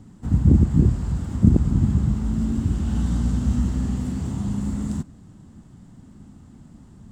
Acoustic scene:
street